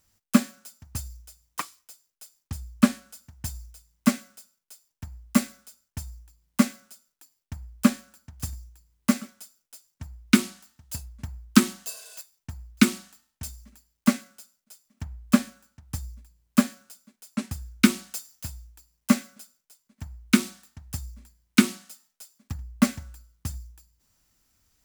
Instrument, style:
drum kit, soul